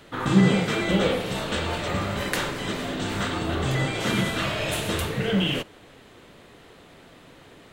slot.machine.arcade
binaural recording of ambient in a slot machine arcade /grabacion binaural del ambiente en una sala de máquinas tragaperras
field-recording, sevilla, slots